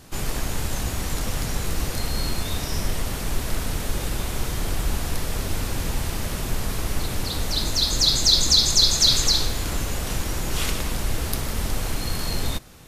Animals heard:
Black-and-white Warbler, Black-throated Green Warbler, Ovenbird